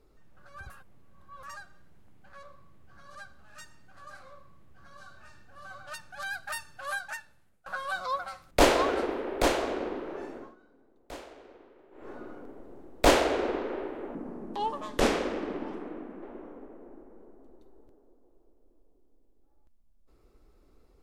Goose Hunt
A sound I put together for a show I'm assistant directing. I thought it may be helpful to upload it so others could use it as well.